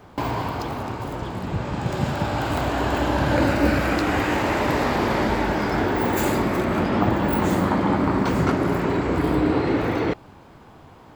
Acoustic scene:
street